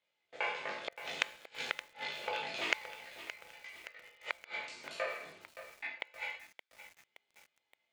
This sound is when someone finds a book and turns a wheel for moving the shelves.
library, campus-upf